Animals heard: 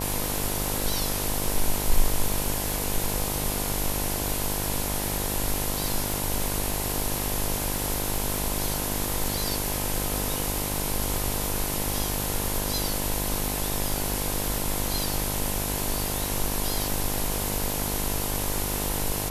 Hawaii Amakihi